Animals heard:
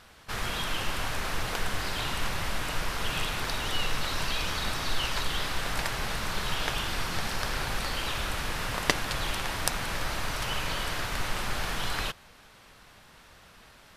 Ovenbird, Red-eyed Vireo, Scarlet Tanager